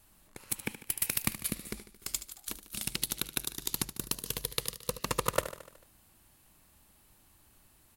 Queneau Carton 02
grattement sur un carton alveolé
scrape, pencil, scratch, cardboard, paper, scribble